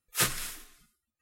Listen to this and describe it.
Landing on grass
Noise of an object or a person landing on a grassy surface.